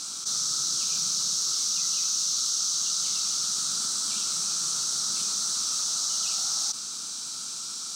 Cicadas at Clear Creek 2016-06-01 5:55 p.m.
2016-06-01
Clear Creek Metro Park
Rockbridge, Ohio
In late spring 2016, seventeen-year cicadas emerged in a section of the United States that includes eastern Ohio. The cicadas crawl out of the ground, shed their skins, and climb up into the trees. One cicada makes a loud and distinctive sound, but a whole group of them creates a dull roar.
This recording was made on the Cemetery Ridge trail at Clear Creek Metro Park in Rockbridge, Ohio. The audio includes both the distant roar of the cicadas and a close group in a nearby tree.
Sound recorded using the built-in mic on an iPhone 5.
17-year, Brood-V, cicada, cicadas, Clear-Creek, Clear-Creek-Metro-Park, Hocking-County, Hocking-Hills, magicicada, Ohio, Rockbridge-Ohio, song